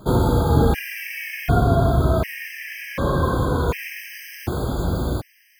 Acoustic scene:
subway station